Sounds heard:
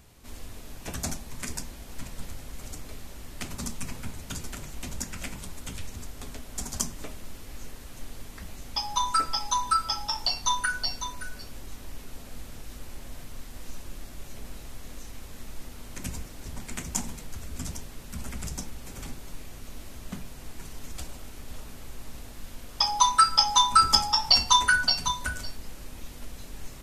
keyboard typing, phone ringing